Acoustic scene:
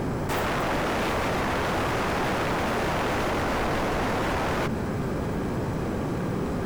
subway